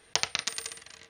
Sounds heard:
coin (dropping), domestic sounds and home sounds